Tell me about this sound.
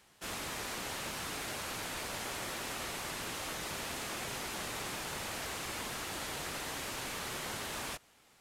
White Noise recorded in the 1970's Poland coming from speakers of a black and white television after broadcast ended at midnight.
Television, White, 1970, TV, Static